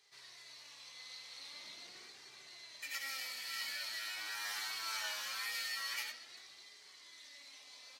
Recorded on Marantz PMD661 with Rode NTG-2.
The sound of an industrial grinder being used on metal.
building, construction, field-recording, industrial, machine, site